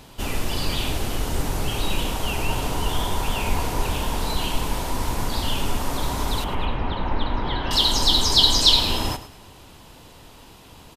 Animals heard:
Black-throated Green Warbler, Ovenbird, Red-eyed Vireo, Scarlet Tanager, Veery